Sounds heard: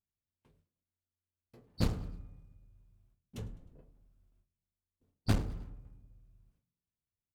door, domestic sounds and home sounds